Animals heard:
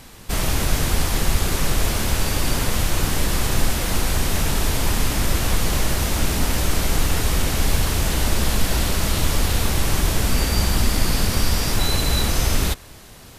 Black-throated Green Warbler, Ovenbird